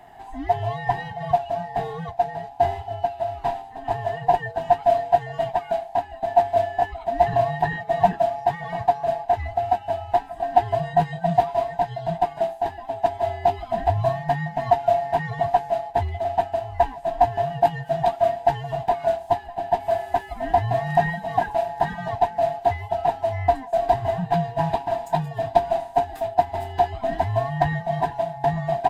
Berber Music Dessert South Marokko
A piece from a Berber tribe of South Marokko. It tells a sad story about a bride who has to go in another village and leave her family to marry.
Atmosphere, Country, Marokko, Public, Travel